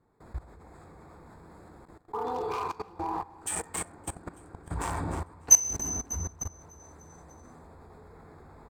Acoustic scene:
elevator